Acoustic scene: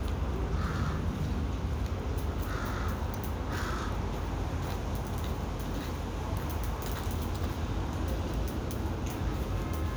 residential area